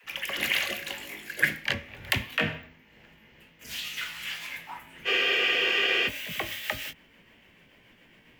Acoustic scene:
restroom